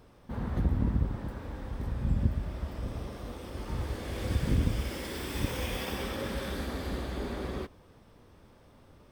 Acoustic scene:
street